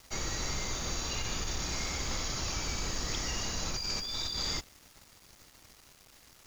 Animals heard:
Hauxwell's Thrush, Piratic Flycatcher, unidentified bird